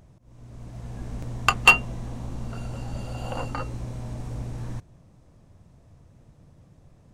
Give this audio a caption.
The sound of putting a plate down on the table and sliding it at the CoHo, a cafe at Stanford University.